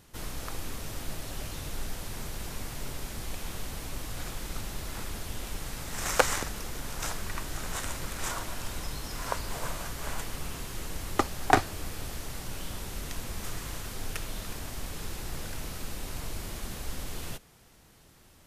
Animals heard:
Yellow-rumped Warbler